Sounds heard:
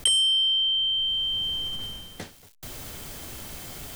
marimba and xylophone, mallet percussion, percussion, musical instrument, music